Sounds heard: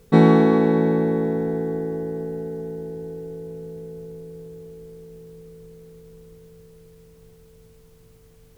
strum, guitar, plucked string instrument, musical instrument, music